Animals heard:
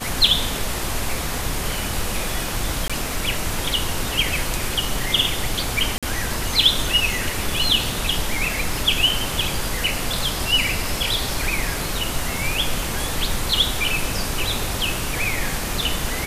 Black-headed Grosbeak, Hermit Warbler, Orange-crowned Warbler